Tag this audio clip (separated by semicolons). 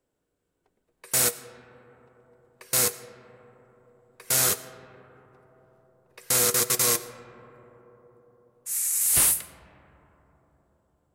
soda-stream; whoosh; buzzing